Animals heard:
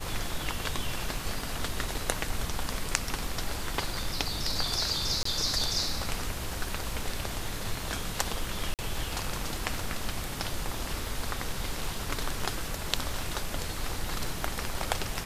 Ovenbird, Veery